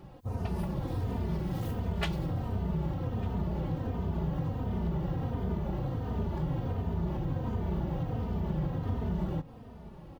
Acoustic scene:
bus